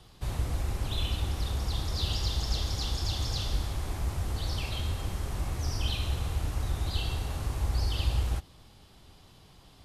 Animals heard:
Ovenbird, Red-eyed Vireo